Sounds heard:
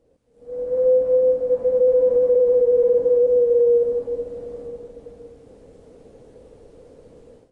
wind